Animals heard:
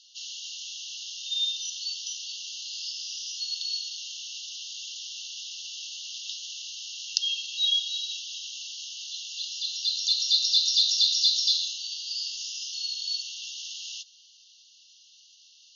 Black-throated Green Warbler, Hermit Thrush, Ovenbird